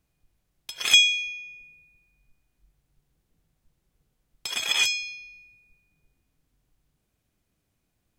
Sword blade 1(weapon, blacksmith, metal)
Metal sounds. Can be used as a sound of a sword or a blacksmith´s anvil.
blacksmith, metal, anvil, sword, blade